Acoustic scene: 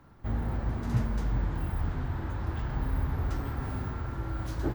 bus